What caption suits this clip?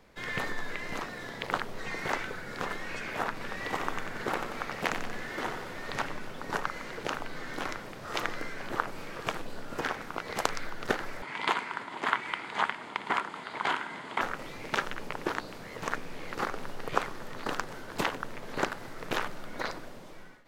Woodland path walk in Spring with nesting rooks
A walk through woodland in Gloucestershire, UK in Spring with rooks nesting above.